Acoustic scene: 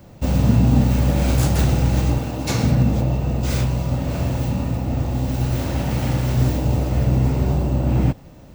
elevator